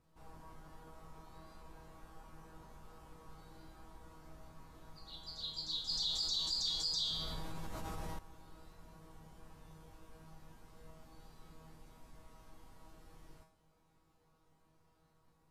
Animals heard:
Hermit Thrush, Ovenbird